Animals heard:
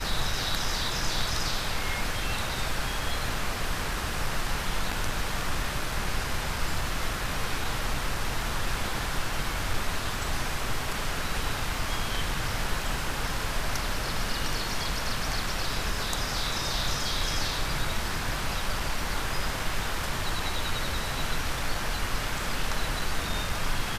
Black-capped Chickadee, Hermit Thrush, Ovenbird, Winter Wren